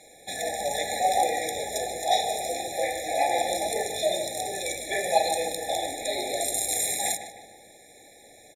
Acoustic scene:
restaurant